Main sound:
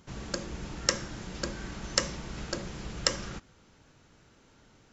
valve